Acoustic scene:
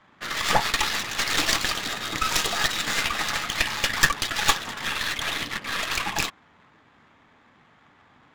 kitchen